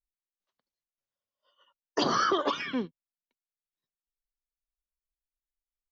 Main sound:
cough